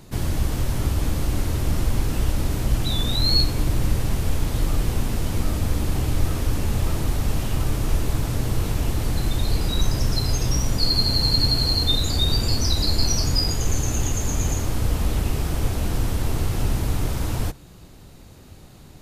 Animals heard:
Eastern Wood pewee, Winter Wren